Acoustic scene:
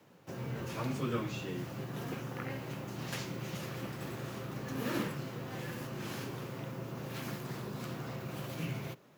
crowded indoor